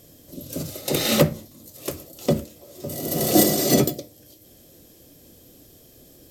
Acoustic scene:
kitchen